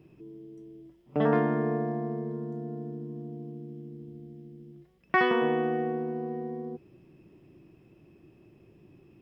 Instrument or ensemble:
electric guitar